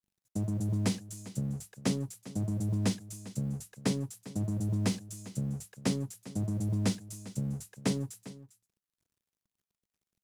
Bass loops 046 with drums long loop 120 bpm
hop, hip, loops, drum-loop, funky, drum, loop, groove, groovy, rhythm, bpm, onlybass, bass, 120bpm, 120, percs, drums, dance, beat